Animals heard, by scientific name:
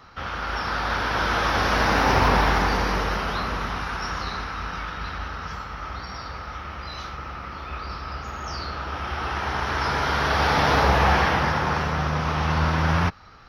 Magicicada septendecim